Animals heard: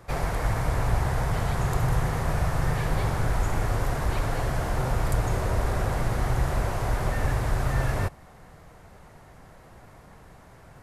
American Goldfinch, Baltimore Oriole, Blue Jay